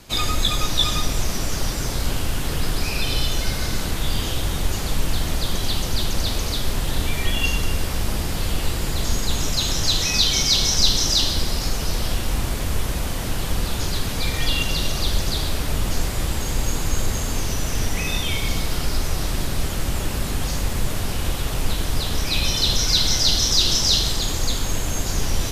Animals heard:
Black-and-white Warbler, Blue Jay, Chestnut-sided Warbler, Ovenbird, Red-eyed Vireo, Wood Thrush